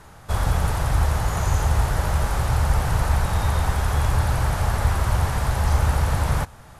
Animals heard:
Blue-winged Warbler